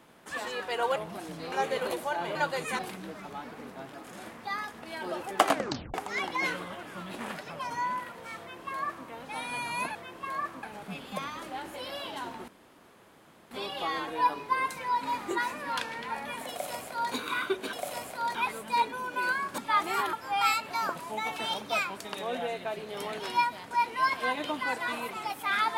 Recording a small playground with children and their parents in an autumn afternoon in Gandia Spain